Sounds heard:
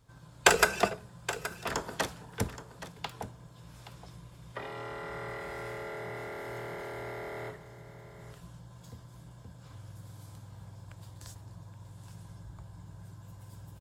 coffee machine